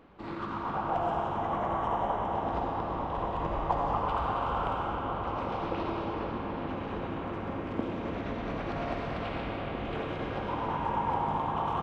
teeth brushing
film, OWI, teeth-brushing